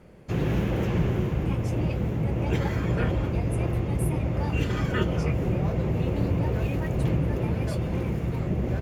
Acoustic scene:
subway